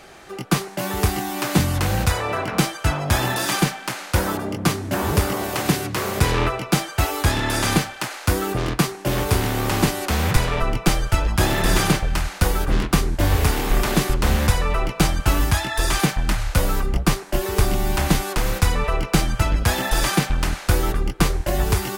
Funk Jams
A small funk-inspired fragment of a larger song, good for introductions. Made with Garageband
Electro, Funk, Kick